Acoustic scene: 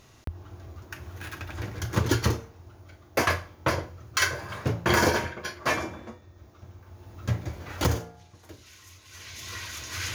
kitchen